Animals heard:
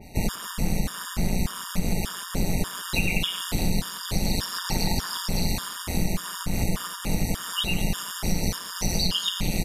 Black-throated Green Warbler, Ovenbird, Red-eyed Vireo, Yellow-bellied Sapsucker